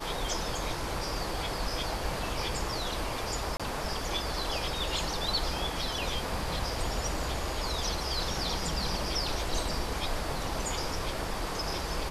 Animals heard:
Rufous-breasted Wren, Social Flycatcher